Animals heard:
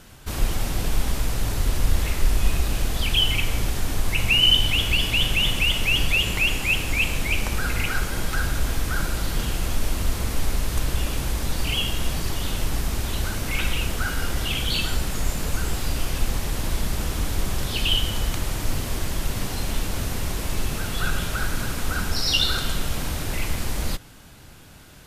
American Crow, Blackburnian Warbler, Great Crested Flycatcher, Red-eyed Vireo